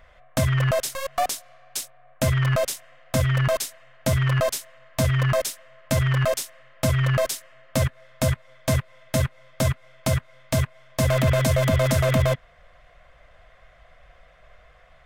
Rumma Beat music
hiphop, download, sfx, loop, music, edm, sound, theme, beat